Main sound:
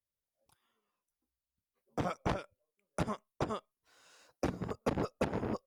cough